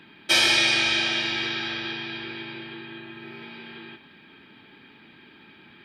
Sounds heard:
crash cymbal, cymbal, percussion, musical instrument, music